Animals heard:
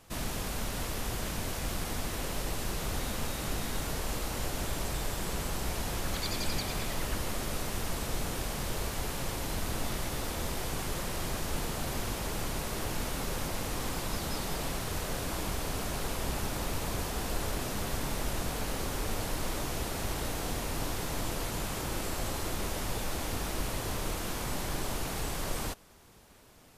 American Robin, Golden-crowned Kinglet, Mountain Chickadee, Yellow-rumped Warbler